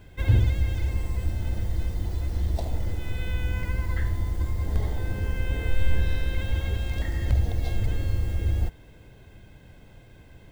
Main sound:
mosquito